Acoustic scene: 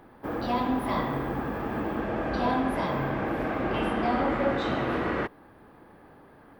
subway station